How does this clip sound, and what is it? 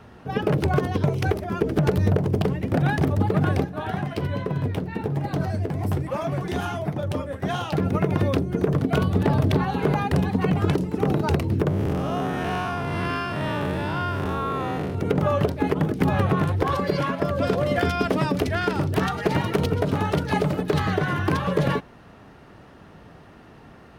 Traditional music from Uganda, Buganda kingdom
Here is a song I recorded while staying at the Dewe Project in Uganda. It was performed as a song and dance in traditional dress with a group from the village.
buganda, buganda-kingdom, vocal